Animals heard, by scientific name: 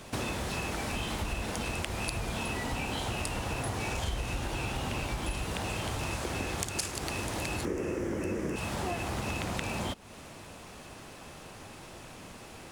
Oecanthus fultoni